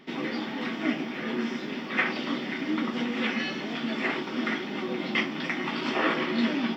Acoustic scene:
park